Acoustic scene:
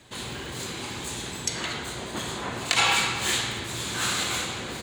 restaurant